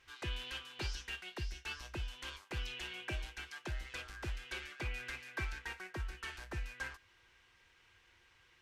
TR LOOP - 0503
goa goa-trance goatrance loop psy psy-trance psytrance trance